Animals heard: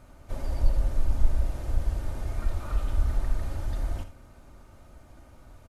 Canada Goose, Red-winged Blackbird